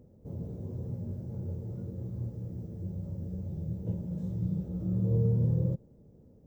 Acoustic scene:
car